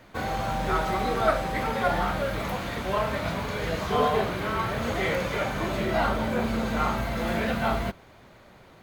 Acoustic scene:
crowded indoor